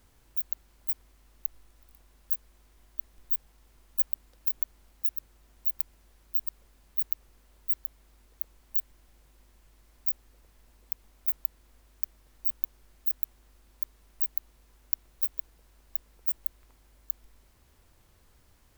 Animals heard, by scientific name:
Phaneroptera falcata